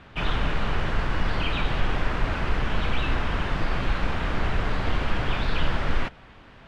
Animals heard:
Red-eyed Vireo